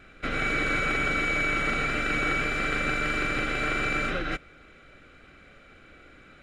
This was a strange discovery.
I discovered that my car, when AM is set to 540, picks up noise from acceleration.
The EMI is inverse to the pressure i put on the accelerator. Therefore, when i accelerate, the tone moves down.
This is a recording i made driving home from work. I used my ZOOM H4 with the built in stereo mic built in.
am, car, emi, motor, noise, radio, speaker, static